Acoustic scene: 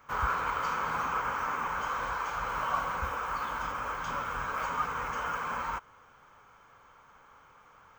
park